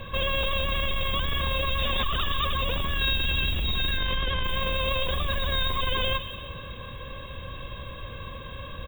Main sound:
mosquito